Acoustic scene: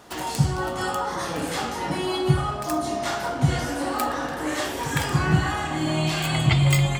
cafe